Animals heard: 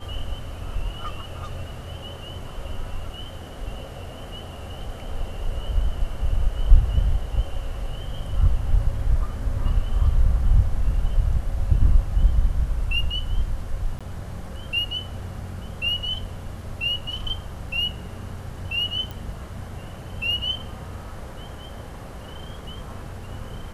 Canada Goose